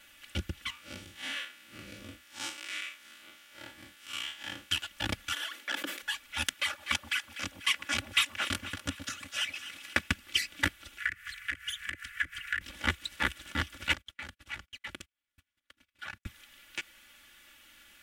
a set of samples created using one household item, in this case, bubblewrap. The samples were then used in a composition for the "bram dare 2"
it beats watching telly.........
bubblewrap, dare2